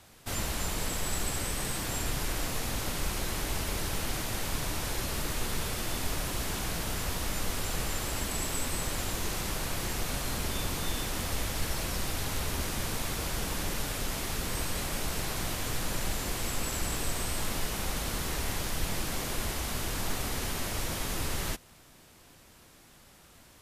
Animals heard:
Golden-crowned Kinglet, Mountain Chickadee